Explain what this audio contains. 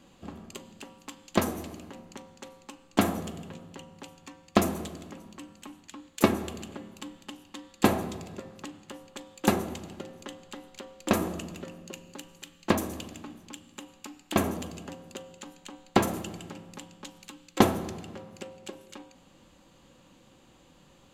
SPANISH DRUM EDIT 1a
(Additional) Music by Christopher Peifer
beat, castanets, drums, hand-drum, loop, percussion, shaky-egg, Spanish